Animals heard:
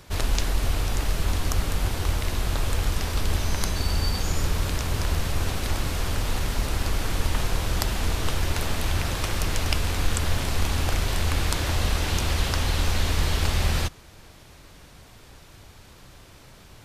Black-throated Green Warbler, Ovenbird